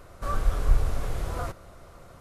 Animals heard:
Canada Goose